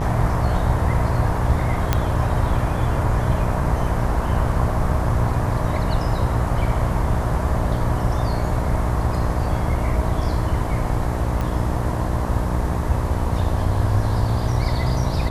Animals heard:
Common Yellowthroat, Gray Catbird